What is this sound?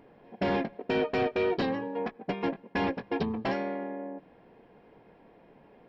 House Guitar Loop 1
Funky guitar loop